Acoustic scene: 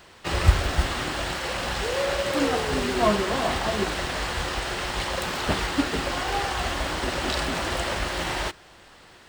park